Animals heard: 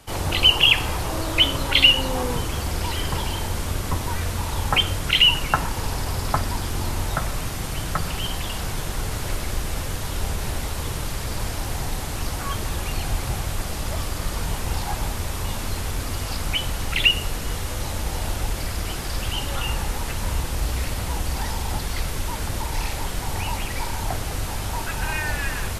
Common Bulbul, Ring-necked Dove, White-bellied Go-away-bird